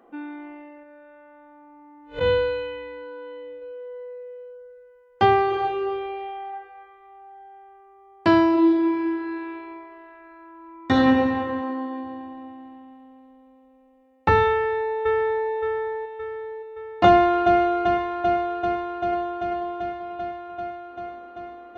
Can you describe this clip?
F Major Lydian
f, lydian, major